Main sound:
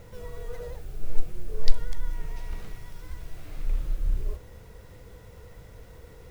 mosquito